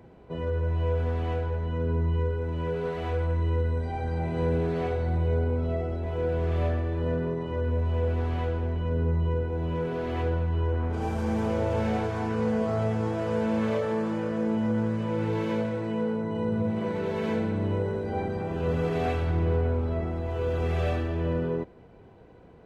Sci-fi Evolving Soundtrack - Alien Covenent
covenent, dark, epic, theme-music, alien, electro, atmosphere, ambience, theme, cinematic, uplifting, alien-covenent, Orchestral, Symphonic, music, powerful, ridley-scott, sci-fi, science